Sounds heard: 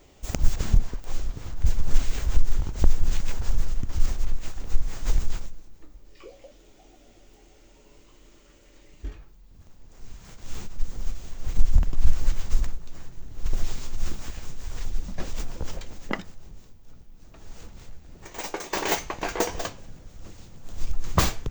cutlery dishes, running water, wardrobe drawer open close